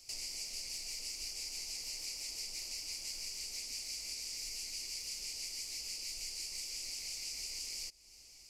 Italien - Sommertag - Toskana - Zikaden
An italian summerday with cicadas.
Italy, cicada, summerday, toscana